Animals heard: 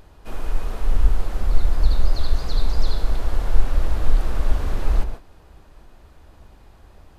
American Robin, Ovenbird